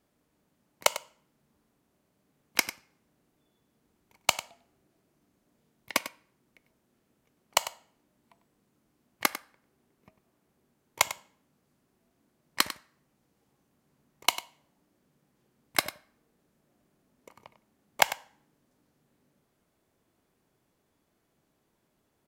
light switch plastic bathroom on off button push clicks1
button, push, light, bathroom, switch, clicks, plastic, off